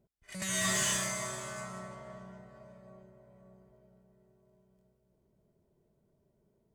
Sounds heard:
plucked string instrument, musical instrument, music